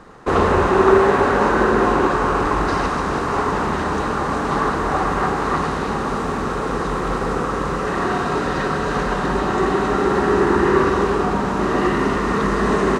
night atmo
atmo, night